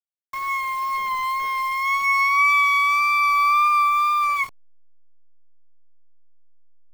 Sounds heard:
wind instrument and woodwind instrument, musical instrument, music